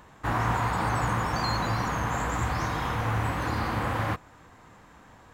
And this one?
Residential Traffic
Ambience, Residential, Suburbs, Traffic